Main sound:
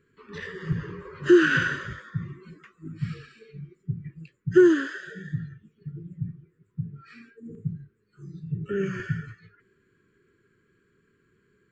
sigh